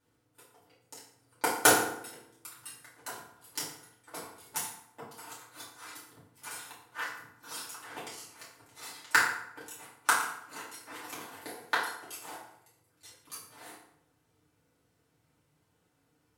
Stepping on/crushing small plastic particles
Crushing small plastic items with a shoe on concrete floor. Only effect applied is a 100Hz highpass.